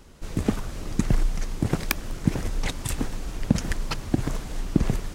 walking on tarmac
road, walking